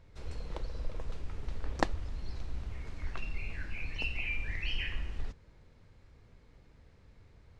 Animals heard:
Red-billed Leiothrix, Warbling White-eye